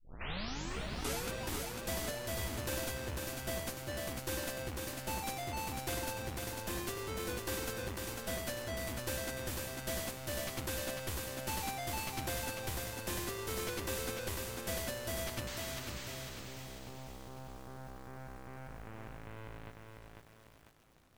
150bpm loop created for the Android game Storm RG.